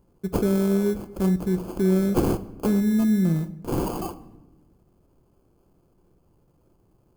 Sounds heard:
female speech and woman speaking, speech, human voice